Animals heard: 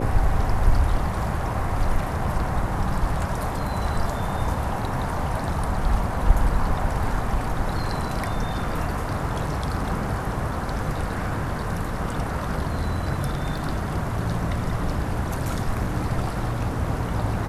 Black-capped Chickadee